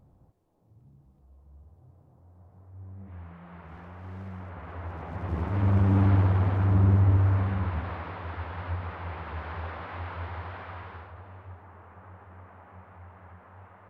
KELSOT10 hydrophone 1st try
Booming sound created via an avalanche on Kelso Dunes recorded on hydrophone buried in dune.
usa, california, sand